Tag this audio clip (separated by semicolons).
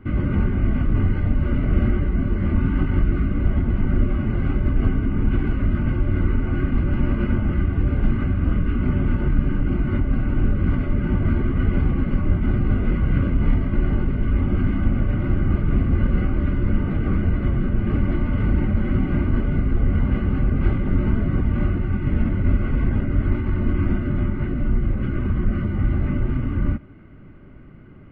door; lamp; noise